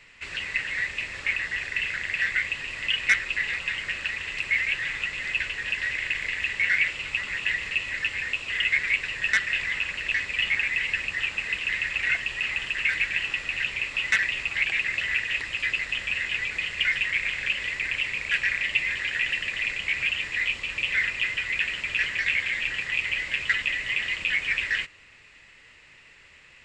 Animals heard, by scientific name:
Boana bischoffi, Sphaenorhynchus surdus